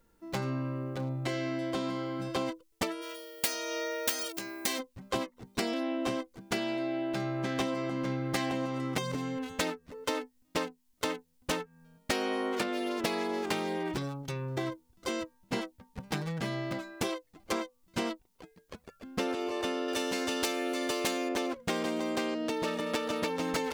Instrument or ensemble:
acoustic guitar